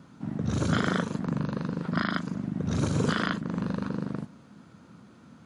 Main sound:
snoring